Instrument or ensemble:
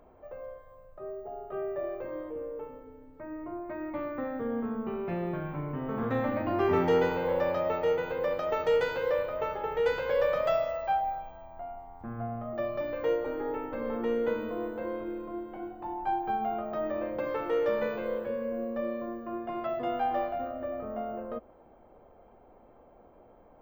solo piano